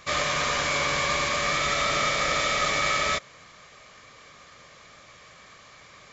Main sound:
pump